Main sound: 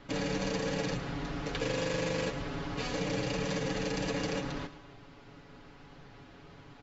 slide rail